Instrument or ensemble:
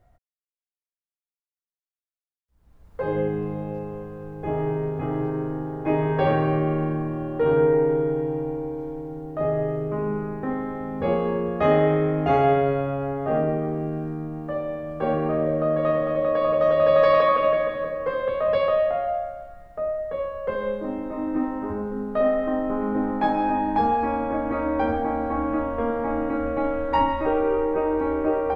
solo piano